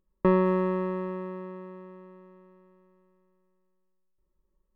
006-JEN Pianotone -F#3
Jen Pianotone 600 was an Electronic Piano from the late 70s . VOX built a same-sounding instrument. Presets: Bass,Piano and Harpsichord. It had five octaves and no touch sensivity. I sampled the pianovoice.
Electronic-Piano, Jen-Piano, Piano, Pianotone